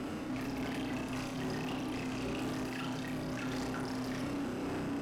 fish-tank-fltr-edit
Recording of fish tank water (filtered) spilling into the tank. Recorded with Tascam DR-05.
aquarium, filtering, fish, water